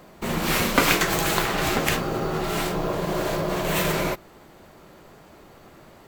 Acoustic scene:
restroom